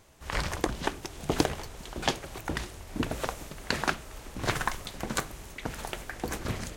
Two people marching over the desert or on dirt. Some clothes rustle and YKK zippers tingling.
Recorded on a Mixpre6 with LOM Uši microphones.